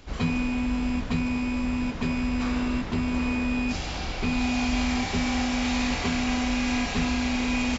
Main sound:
slide rail